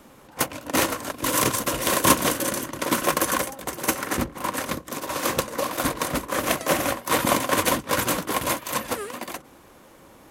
SonicSnap HKBE 03
Belgium, Ghent